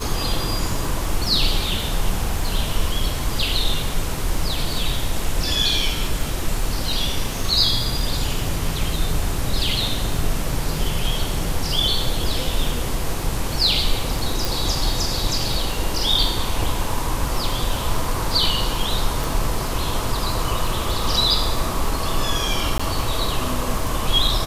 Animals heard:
Black-throated Green Warbler, Blue Jay, Blue-headed Vireo, Ovenbird